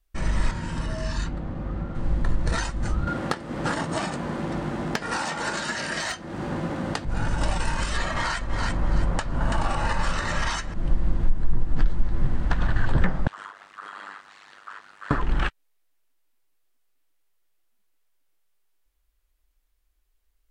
Make by rubbing two rusty hooks together that I found under me house.